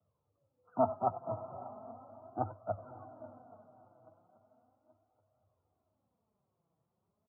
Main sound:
laughter